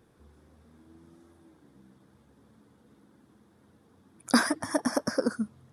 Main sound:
cough